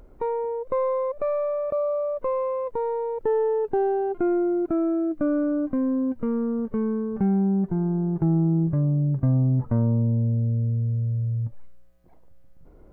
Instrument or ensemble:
electric guitar